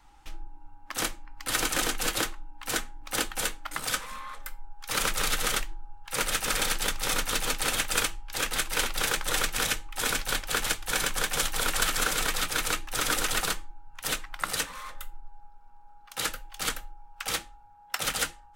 Typing sounds from my IBM Electric Typewriter Model 85 (the 65 and 95 will sound the same, typing mechanism and keyboard are identical between machines) with the typewriter turned on, first 4 snaps are my snapping my fingers followed by flipping both power switches and beginning typing. There are also sounds of the typing element and carriage moving in this recording as well.